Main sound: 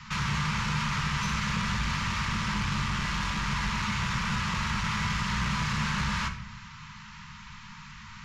fan